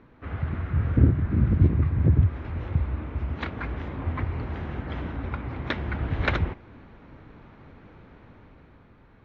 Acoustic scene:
street